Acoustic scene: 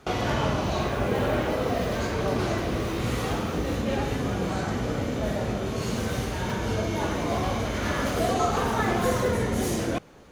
crowded indoor